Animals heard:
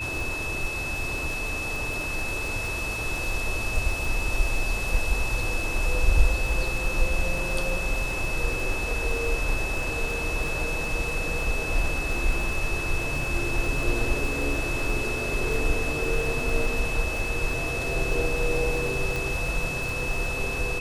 American Goldfinch